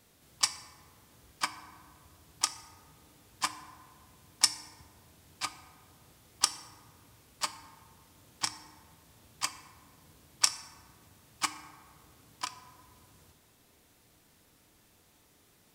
Plastic Quartz clock ticking
Cheap plastic clock ticking, close perspective